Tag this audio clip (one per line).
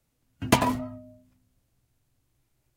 falls
crash
soda-can